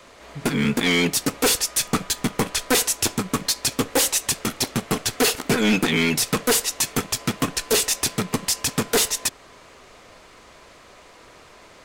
generic beatbox 1
1, beatbox, dare-19, generic